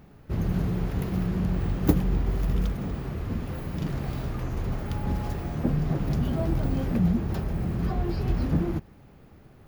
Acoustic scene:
bus